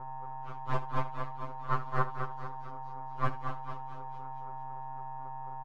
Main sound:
sniff